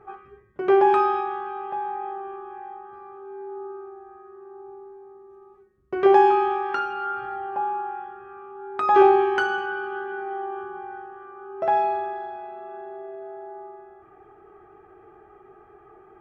Upright Piano Dark Random 6
Playing around trying to make dark atmospheres with an upright piano. Recorded with RODE NT4 XY-stereo microphone going into MOTU Ultralite MK3.
close-mic, Rode-NT4, upright-piano, xy-stereo